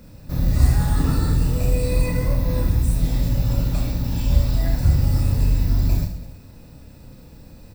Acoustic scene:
car